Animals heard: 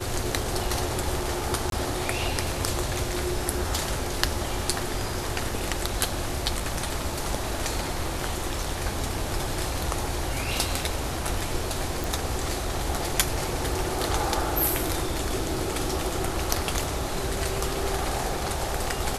Great Crested Flycatcher